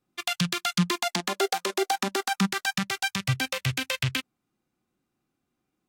Happy Trance - Bass Chord Progression (Arp2) - 120Bpm
Part of the Happy Trance pack ~ 120 Bpm
These is an original, rhythmatic, catchy bass riff in arpeggio chords, ready to be looped & built upon